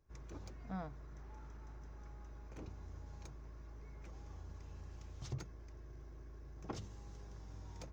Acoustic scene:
car